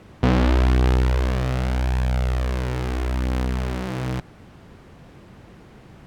A single note played on a Minibrute synthesizer.
Synthesizer, Minibrute, Samples